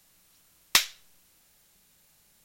face punch
A single punch to another person.